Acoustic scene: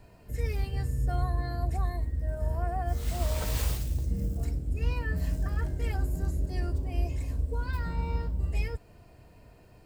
car